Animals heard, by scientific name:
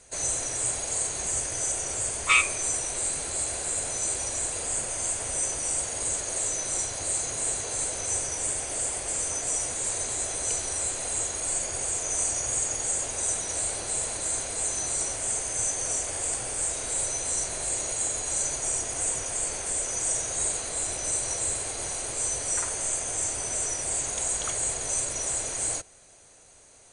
Boana albomarginata